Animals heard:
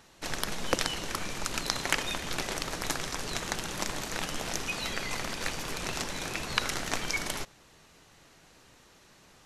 Iiwi